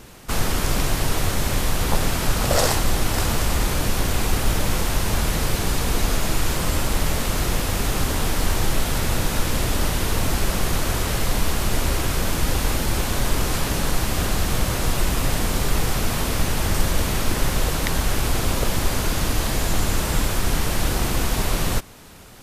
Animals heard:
Blackburnian Warbler